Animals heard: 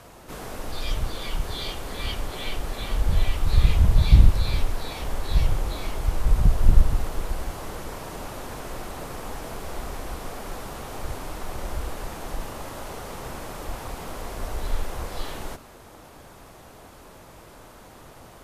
Steller's Jay